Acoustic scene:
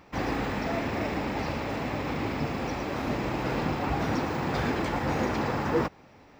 street